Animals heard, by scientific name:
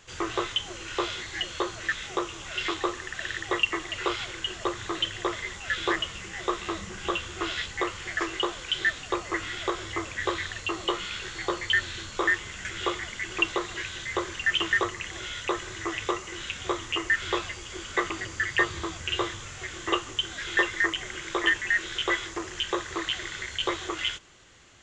Boana bischoffi, Boana faber, Physalaemus cuvieri